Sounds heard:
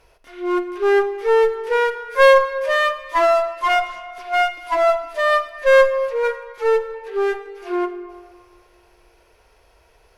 wind instrument and woodwind instrument, musical instrument, music